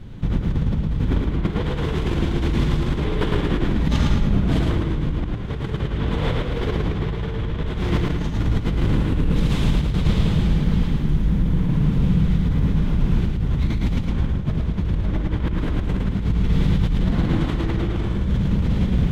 Wind and rain during taifun
Wind and rain recorded with ZOOM H2N in my appartment during a taifun in Yokohama.
taifun, rain, wind, field-recording, japan